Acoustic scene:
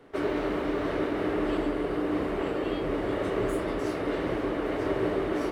subway